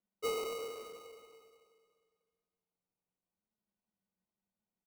Sonar / Echolot sound created with Apple Logic's ES P Synthesizer.
u-boot, ping